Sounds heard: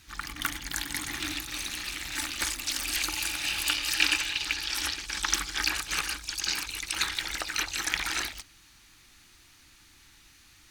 water